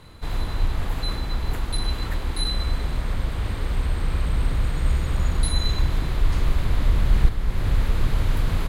Maida Vale - Bike Bell by Church